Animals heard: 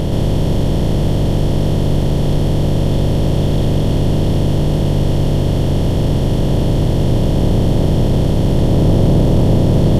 Orange-fronted Parakeet